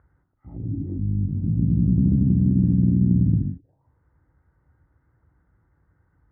Monster growl 8
A monster/zombie sound, yay! I guess my neighbors are concerned about a zombie invasion now (I recorded my monster sounds in my closet).
Recorded with a RØDE NT-2A.
Apocalypse, Creature, Dead, Growl, Horror, Invasion, Monster, Monsters, Scary, Scream, Zombie